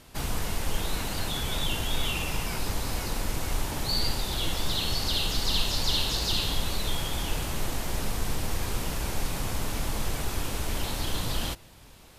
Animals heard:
Chestnut-sided Warbler, Eastern Wood pewee, Mourning Warbler, Ovenbird, Veery